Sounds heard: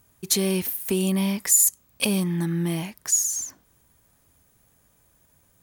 female speech and woman speaking, speech, human voice